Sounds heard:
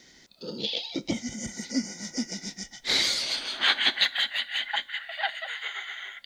laughter, human voice